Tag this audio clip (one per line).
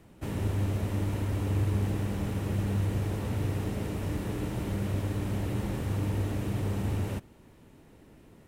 sounddesign
surround
roomtone